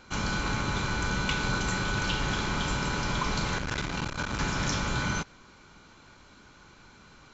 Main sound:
pump